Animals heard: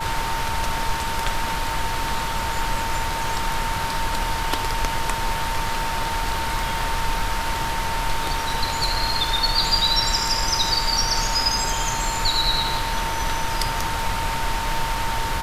Winter Wren